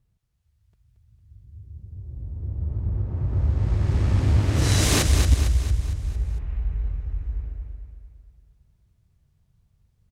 Buildup/Jumpscare/Vanish sound
A sound to use in a game
Made with Native Instrument's Rise And Fall plugin